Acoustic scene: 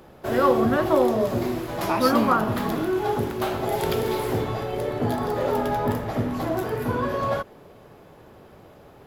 cafe